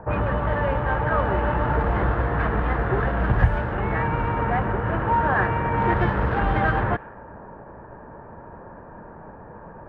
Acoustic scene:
car